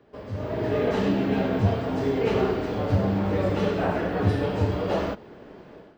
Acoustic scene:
cafe